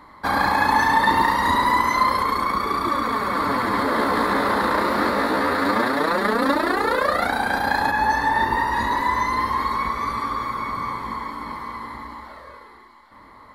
motor caracas
a bus engine recorded at caracas city, process with audition
bus, field-recording, process, engine, street